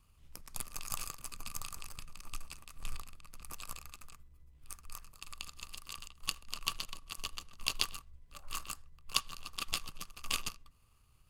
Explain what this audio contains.
Pills in Bottle Open
Pills shaking in an open bottle.
pills, bottle, open